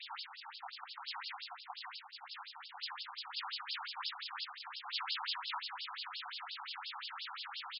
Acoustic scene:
park